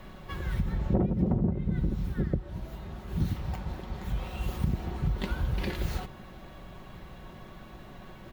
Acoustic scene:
residential area